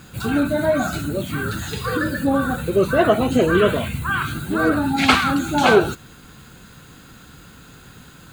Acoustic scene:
park